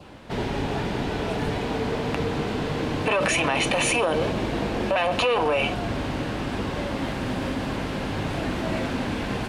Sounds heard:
subway and metro and underground, rail transport, vehicle